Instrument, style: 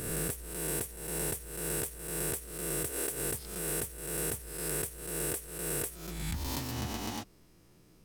drum kit, jazz